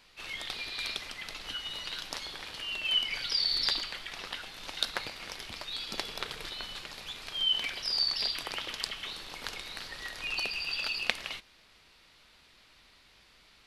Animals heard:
Apapane, Iiwi